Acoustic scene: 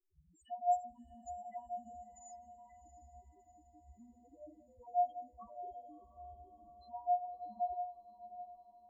subway station